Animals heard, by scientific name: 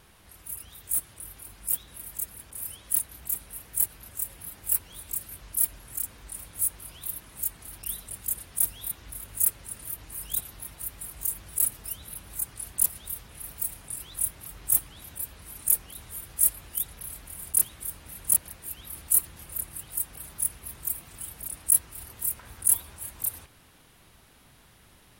Pholidoptera griseoaptera